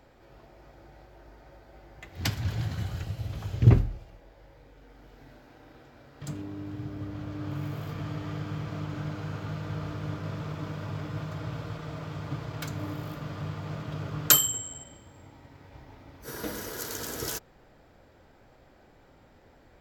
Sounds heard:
microwave, running water, wardrobe drawer open close